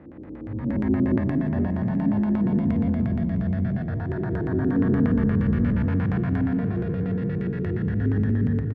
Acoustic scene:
crowded indoor